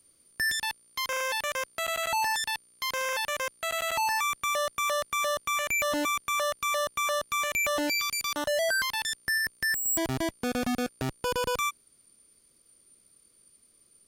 Warning Sign
drumloops, glitch, 8bit, nanoloop, gameboy, videogame, cheap, chiptunes